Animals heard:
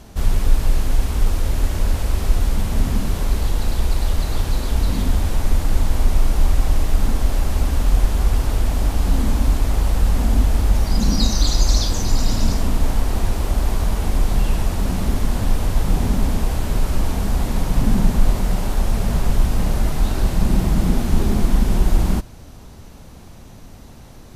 Nashville Warbler, Ovenbird, Red-eyed Vireo